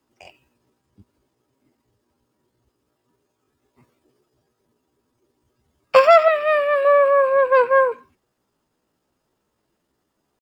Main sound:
laughter